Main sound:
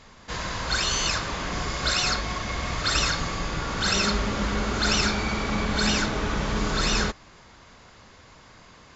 slide rail